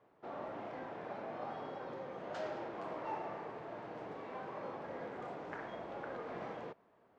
city town Havana afternoon balcony
city town old Havana afternoon balcony
havana, old, town